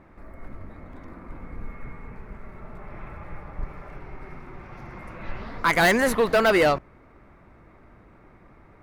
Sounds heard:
fixed-wing aircraft and airplane, aircraft, vehicle